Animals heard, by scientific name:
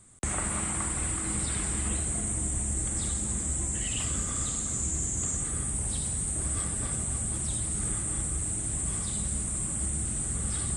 Platypleura kaempferi